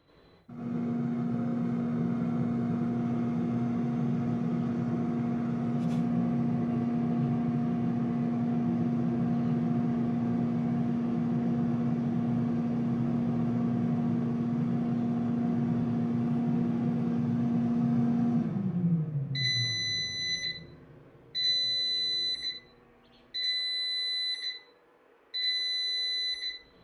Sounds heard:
microwave